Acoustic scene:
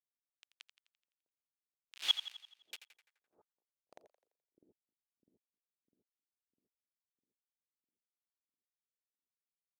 bus